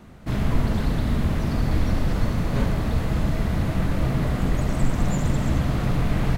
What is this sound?
date: 2010, 03th Jun.
time: 03:00 PM
place: via Rockfeller (Sassari, Italy)
description: Soundscape recorded during "Terra Fertile" electroacoustic italian festival at our B&B; in the outskirt.